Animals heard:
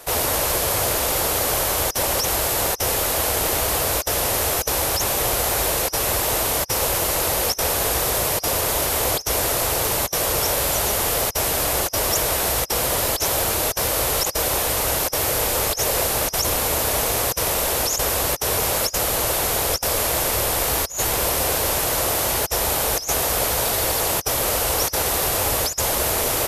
White-crowned Sparrow